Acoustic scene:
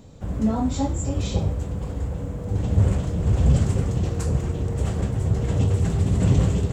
bus